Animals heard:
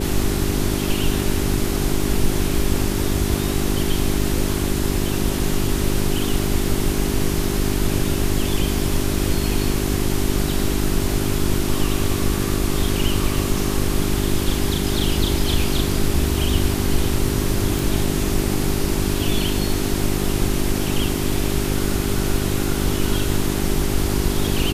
Black-throated Green Warbler, Ovenbird, Red-eyed Vireo